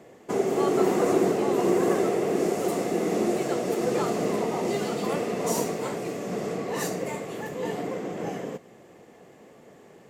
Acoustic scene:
subway